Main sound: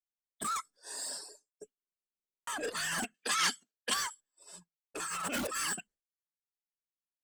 cough